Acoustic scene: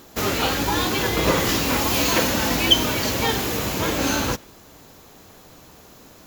restaurant